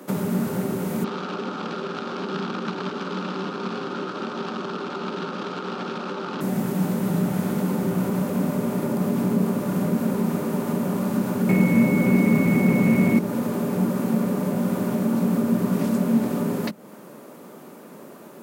recording of my air vent